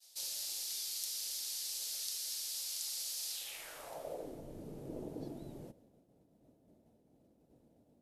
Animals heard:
Hawaii Amakihi